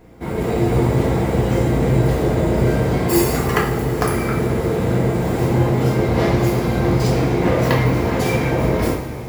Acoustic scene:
crowded indoor